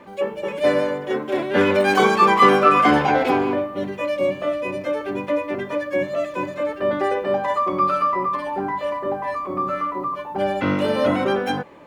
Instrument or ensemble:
accompanied violin